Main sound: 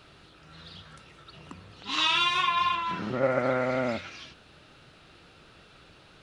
sheep or goat bleat